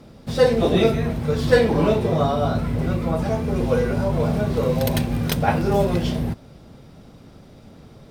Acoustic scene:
restaurant